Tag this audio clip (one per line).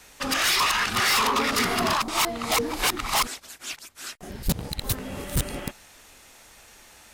January2013
SonicPostcards
Essen
Germany